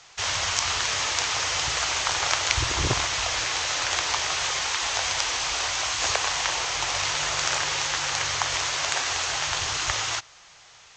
Rain in Bytow
A recording of rain in city named Bytow. Recored with LG K8 LTE
poland, city, rain